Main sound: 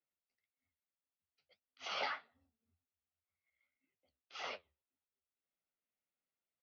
sneeze